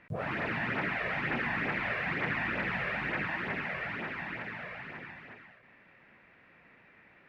bumbling around with the KC2